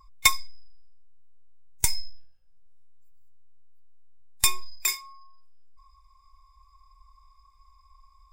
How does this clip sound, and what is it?
Röhren fallen
Couple of pipes fall on the ground and get picked up again.
fall, fallen, hren, l, metal, metall, pipes, r, rohre